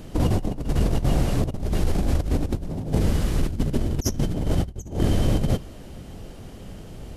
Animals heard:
Yellow Warbler